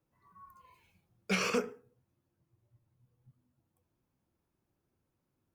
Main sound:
cough